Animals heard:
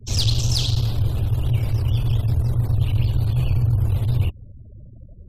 Chestnut-sided Warbler, Eastern Wood pewee, Ovenbird, Red-eyed Vireo